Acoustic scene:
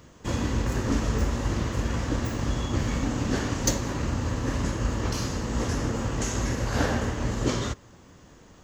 subway station